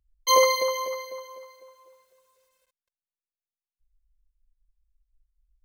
success bell
A success, win sound.
bonus, cartoon, bell, sparkle, game, win, success